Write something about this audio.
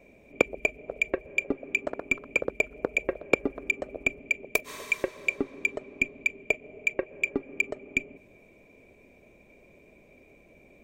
untitled-123bpm-sequence-wet
Pieces of a track I never finished, without the beat. Atmospheric. 123 beats per minute.
This is how I sequenced it originally (without the beat).
sequence, techno, minimal, loop, 123bpm, tech